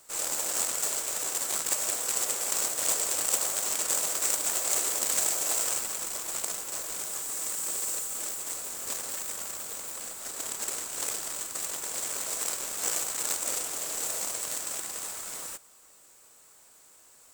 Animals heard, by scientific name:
Leptophyes punctatissima